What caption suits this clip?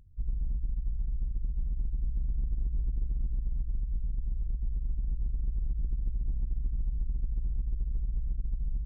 LOW DRONE 007
One of a series I recorded for use in videao soundtacks.
ambience, background, drone